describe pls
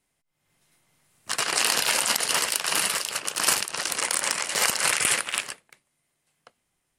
Plastic bag sqeezed
A plastic bag is sqeezed by hand
Plastic, sqeezed, bag, sqeeze, hand